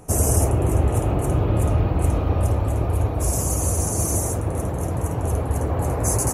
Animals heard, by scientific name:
Pauropsalta mneme